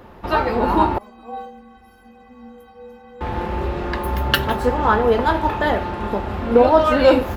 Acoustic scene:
restaurant